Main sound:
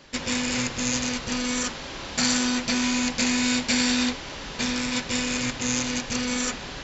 slide rail